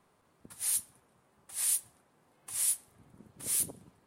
A broom sweeps the floor